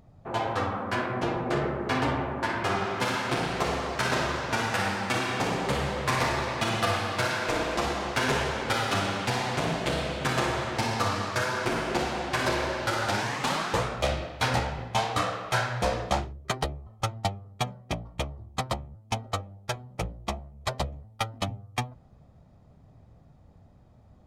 Rhythmic metalic beat2
Metallic Rhythm generated using DPO and QMMG sequenced 0-CTRL. Enjoy!
erbe-verb, improvised, makenoise, morphagene, percs, qmmg, rhythmic